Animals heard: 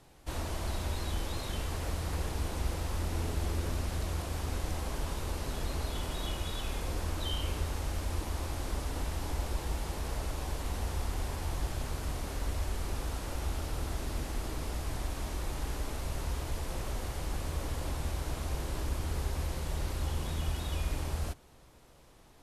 Veery, Yellow-throated Vireo